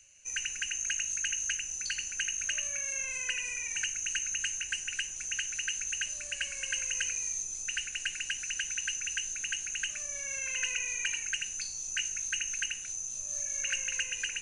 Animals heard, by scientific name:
Dendropsophus nanus, Leptodactylus podicipinus, Physalaemus albonotatus